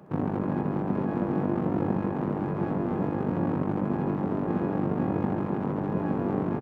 Drones and sequences made by using DSI Tetra and Marantz recorder.
Analog, Synth, Tetra